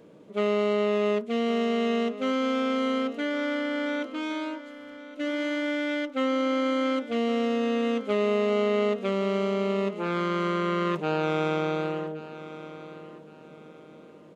Sax Alto - D# Major
Part of the Good-sounds dataset of monophonic instrumental sounds.
instrument::sax_alto
note::D#
good-sounds-id::6523
mode::major
good-sounds, alto, neumann-U87, scale, sax, DsharpMajor